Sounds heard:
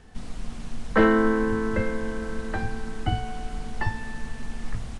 keyboard (musical), musical instrument, music